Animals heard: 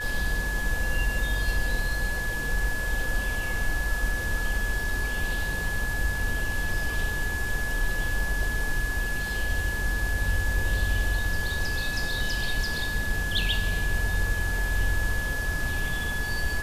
Hermit Thrush, Ovenbird, Red-eyed Vireo